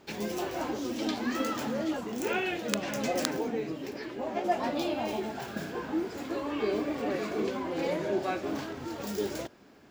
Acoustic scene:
park